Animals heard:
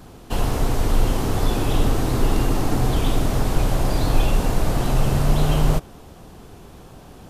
Red-eyed Vireo